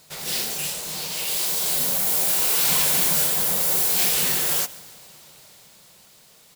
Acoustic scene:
restroom